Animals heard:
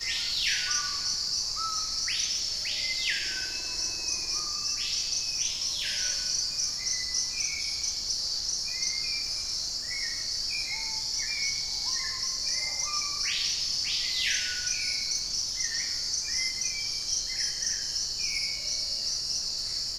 Cinereous Mourner, Dusky-capped Greenlet, Dusky-throated Antshrike, Hauxwell's Thrush, Plumbeous Pigeon, Screaming Piha, unidentified bird